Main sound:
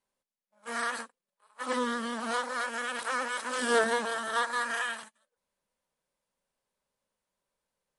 insect buzz